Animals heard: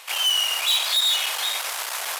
Hermit Thrush, Western Tanager